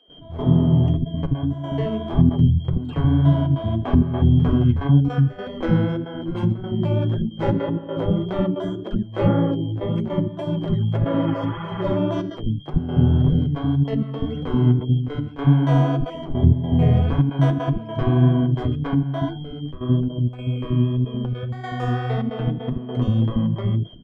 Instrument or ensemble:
acoustic guitar